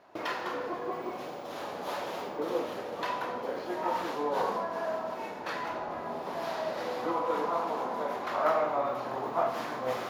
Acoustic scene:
cafe